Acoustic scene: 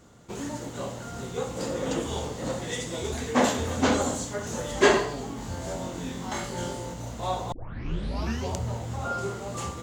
cafe